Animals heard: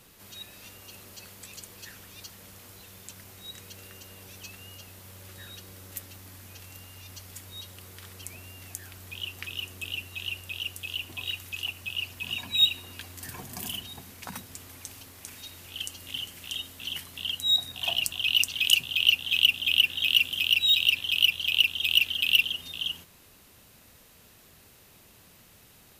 Pygmy Batis, Yellow-breasted Apalis